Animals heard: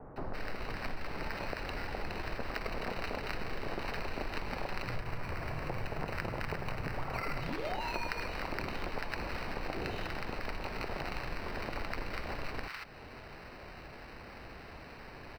Eastern Wood pewee, Hermit Thrush, Scarlet Tanager